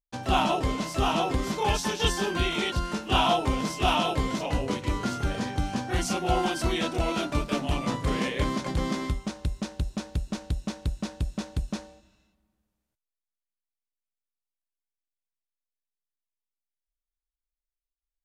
Flowers Flowers (goofy song)
A quirky weird song of dead people singing about flowers. Maybe good for a musical about zombies? ha! I did all the singing voices and also I created the music with my Yamaha keyboard. Mixed it on my roland vs-840
funny, goofy, humor, jolly, joy, laugh, laughter, short, song